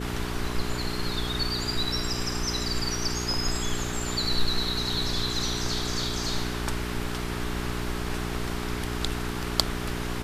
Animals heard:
Ovenbird, Winter Wren